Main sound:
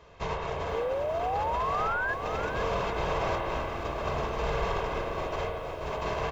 pump